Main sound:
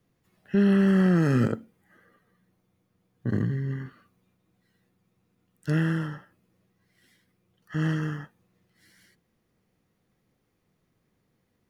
sigh